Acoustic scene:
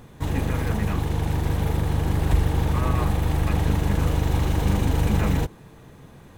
bus